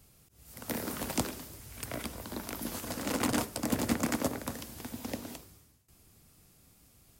MILOVANOVITCH Heloise 2021 2022 leatherSqueak
I basically recorded my leather satchel as I pressed on it to get some leather sounds. I cleaned the track, removed any sound of metal buckles and tweaked the EQ to boost the highest frequencies. Could be used as a sound for an armchair or maybe a saddle.